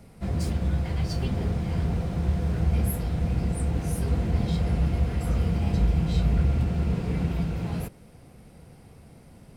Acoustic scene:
subway